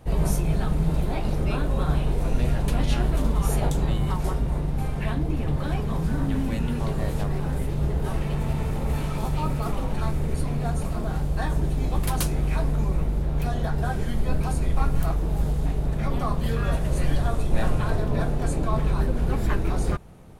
Bangkok Skytrain BTS
Recording taken inside a Bangkok Skytrain during the day.
Thailand, BTS, Skytrain, Train